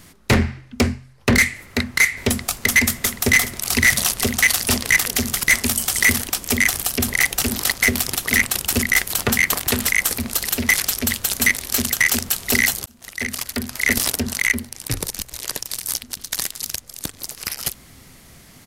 TCR soundscape MFR cyrielle-tadeg
French students from La Roche des Gr&es; school, Messac used MySounds to create this composition.